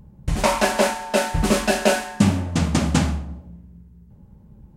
Rock beat loop 5 - hiphop ride hangsnare fill
A drum fill with rimshots and toms. I played it intending that the first snare hit is on the ONE of the bar.
Recorded using a SONY condenser mic and an iRiver H340.